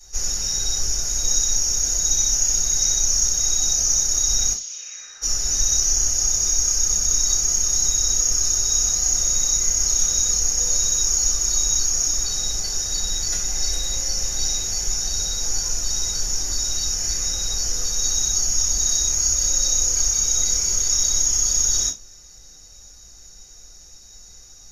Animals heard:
Cinereous Tinamou, Gray-fronted Dove, Great Antshrike, Hauxwell's Thrush, Plumbeous Antbird, unidentified bird